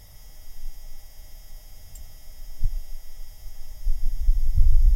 Mars field recording (NASA)
Soundscape recording from the Perseverance rover, Feb. 20, 2021. Jezero Crater, Mars.
ambiant, field-recording, hum, machine, mars, nasa, space, whirring, wind